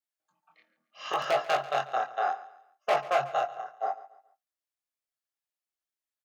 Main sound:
laughter